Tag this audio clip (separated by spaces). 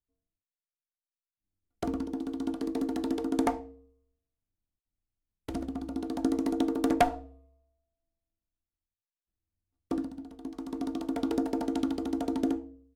drum percussion